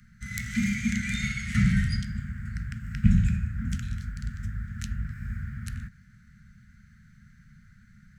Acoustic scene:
elevator